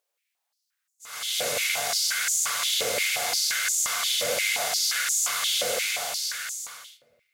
Crack in spaceship
CZ, Czech, Panska